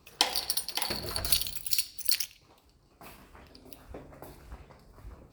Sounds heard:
footsteps, keychain